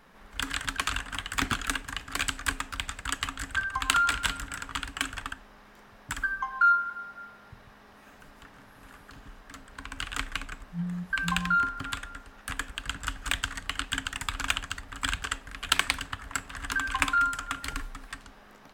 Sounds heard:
keyboard typing, phone ringing